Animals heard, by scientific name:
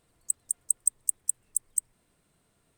Decticus albifrons